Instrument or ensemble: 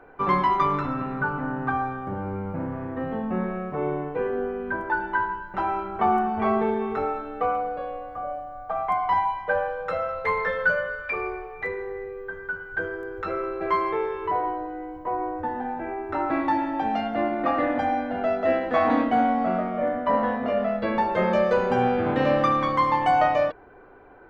solo piano